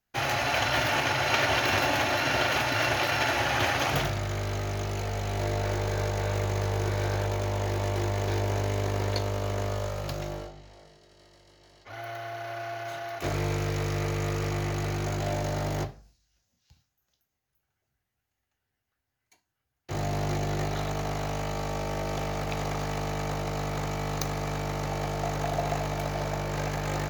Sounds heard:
coffee machine